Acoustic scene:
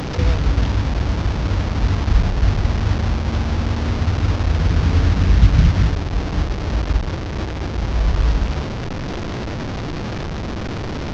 car